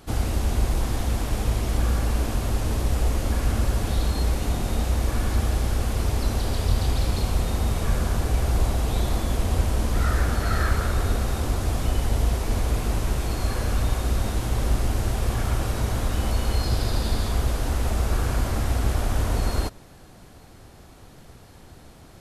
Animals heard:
American Crow, Black-capped Chickadee